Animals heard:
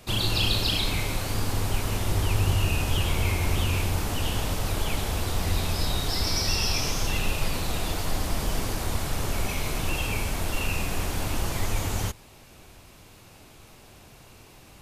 American Robin, Black-and-white Warbler, Black-throated Blue Warbler, Mourning Warbler, Scarlet Tanager